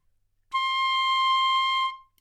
Part of the Good-sounds dataset of monophonic instrumental sounds.
instrument::piccolo
note::C
octave::6
midi note::72
good-sounds-id::8279
C6, good-sounds, multisample, neumann-U87, piccolo, single-note